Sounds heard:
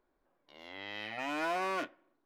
livestock and farm animals and working animals, animal